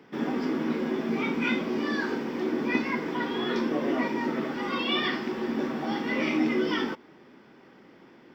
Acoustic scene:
park